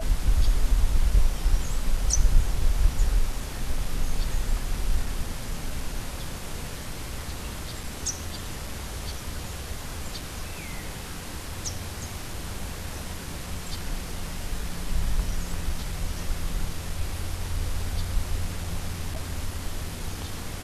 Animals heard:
Rufous-capped Warbler, Rufous-tailed Hummingbird